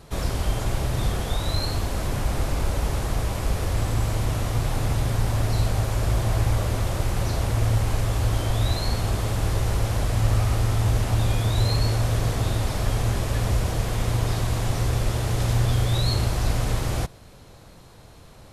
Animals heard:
Eastern Wood-Pewee